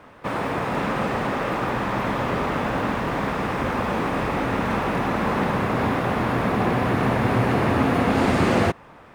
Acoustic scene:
subway station